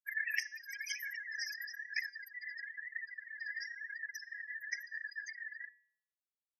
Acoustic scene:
park